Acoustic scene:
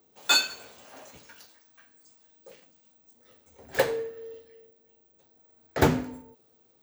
kitchen